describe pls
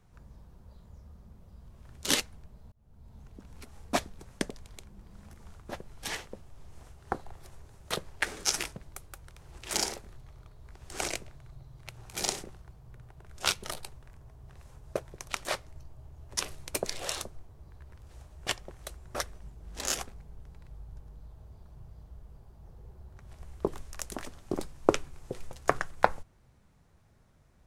sfx lederschuhe auf asphalt 03
Walking on pavement with leather shoes